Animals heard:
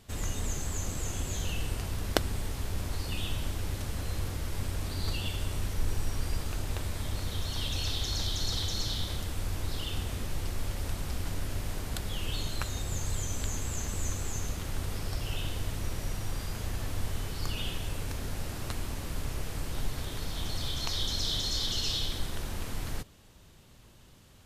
Black-and-white Warbler, Black-throated Green Warbler, Hermit Thrush, Ovenbird, Red-eyed Vireo